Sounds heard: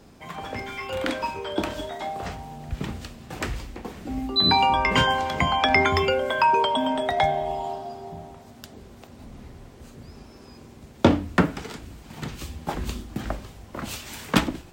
footsteps, phone ringing